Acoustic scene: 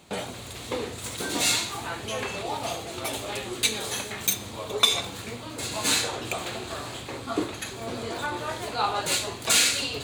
restaurant